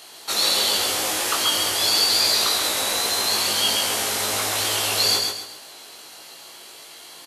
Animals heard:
American Goldfinch